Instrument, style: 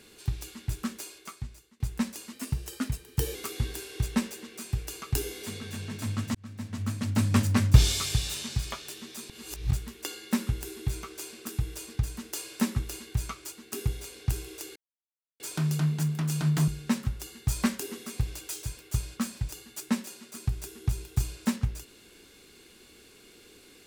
drum kit, afrocuban